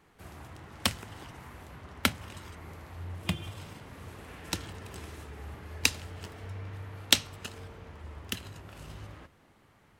date: 2010, 21th Feb.
time: 03:00 PM
place: via Buonriposo (Palermo, Italy)
description: Sound recorded in a house on one side overlooking a fairly busy street and on the other side overlooking a huge garden. This is the sound of a hoe who plows the ground.